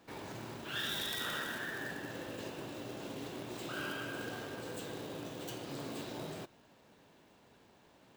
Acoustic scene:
subway station